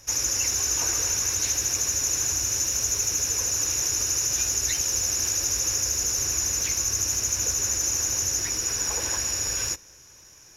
bugs & waves & birds (& low hum from the city)